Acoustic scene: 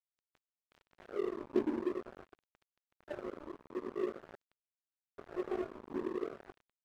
park